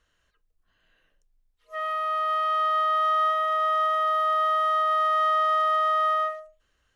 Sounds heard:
wind instrument and woodwind instrument, musical instrument, music